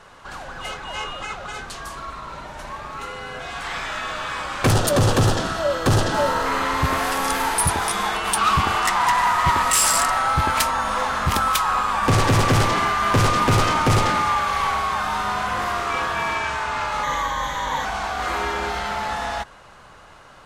A collection of free sounds that have been mashed together in audacity to create this brutal killing scene